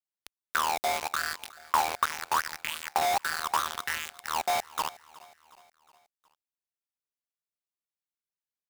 jaw harp8
Jaw harp sound
Recorded using an SM58, Tascam US-1641 and Logic Pro
bounce, funny, harp, silly, twang